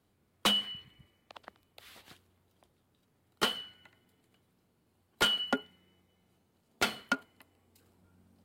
Bat Bludgeoning
Foley sound effect of aluminum bat used to bludgeon a victim. Produced by a wooden bat struck against a metal post covered in foam, with some chicken bones for texture.
baseball-bat, Bat, crunching